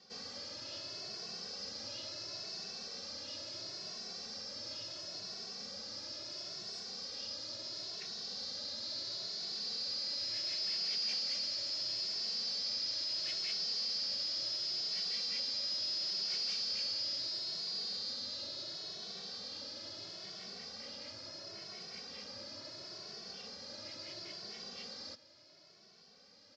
Crickets and cicadas | Nature | Late afternoon
Late afternoon in the interior of Minas Gerais, Brazil.
With crickets, cicadas and waterfalls in the background.
bird, insects, waterfalls, field-recording, birds, rural, cachoeiras, countryside, rio-acima, nature, brazil, crickets, forest, brasil, tangara, morning, minas-gerais, belo-horizonte, cicadas